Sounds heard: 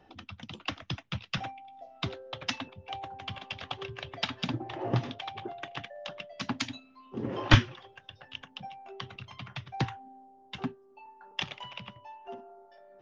keyboard typing, phone ringing, wardrobe drawer open close